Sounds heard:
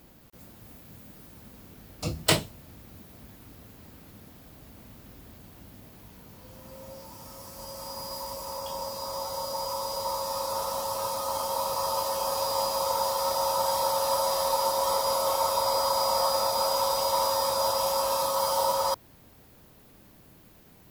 light switch, vacuum cleaner